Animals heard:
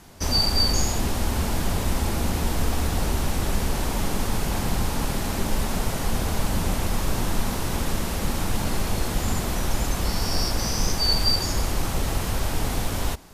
Black-throated Green Warbler, Brown Creeper